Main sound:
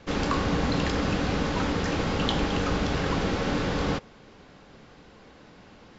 pump